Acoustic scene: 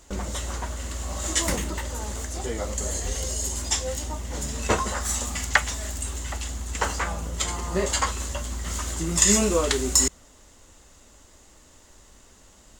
restaurant